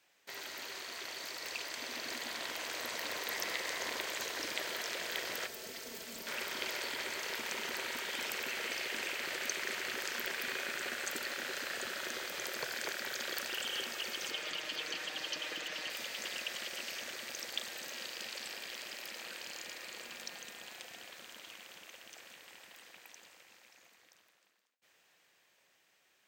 clay-in-water
What happens when you throw a small brick of dry clay in the water? Of course it will dissolve. Nothing special you think? Just listen. Unforgettable experience.
bobbles, bubbles, stomach, dissolve, water, dissolving